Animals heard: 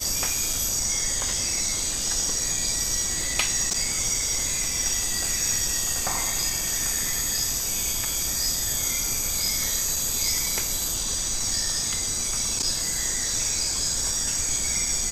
Black-billed Thrush, Hauxwell's Thrush, Rufous-fronted Antthrush